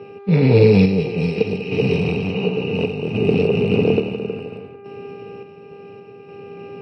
Zombie growl grunt
A zombie is growling.